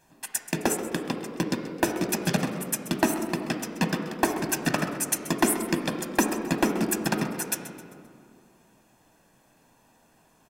Some fast drum beatboxing beats for looping or whatnot - all done with my vocals, no processing.
Percussion, male, looping, drum, hiphop, chanting, bass, wellllll, beatboxing, well, beat, tribalchant, beatbox, snare, detroit, highhat, loop, tribal